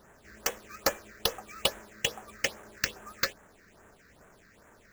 Käkikello, kello, tikitys / Old cuckoo clock in a room, ticking, squeaks
Vanha käkikello, kello käy, tikittää huoneessa, kellon vinkuvää käyntiä, vinkaisuja.
Paikka/Place: Suomi / Finland / Nummela
Aika/Date: 01.01.1992